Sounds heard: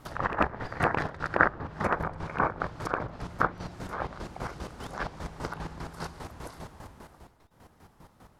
walk and footsteps